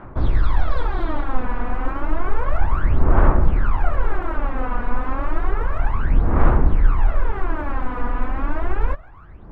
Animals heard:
Ovenbird, Red-eyed Vireo